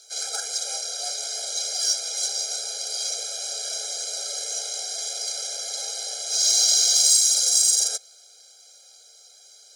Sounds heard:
subway and metro and underground, rail transport, vehicle